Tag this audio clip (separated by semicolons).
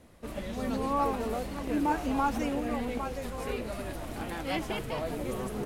background-talking; crowd; fuss; Gandia; market; people; selling; Spain; street; talking